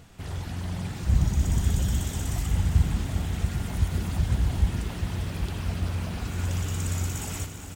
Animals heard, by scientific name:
Chorthippus biguttulus